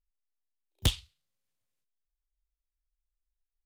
Cartoon Punch 01
cartoon, cartoon-sound, punch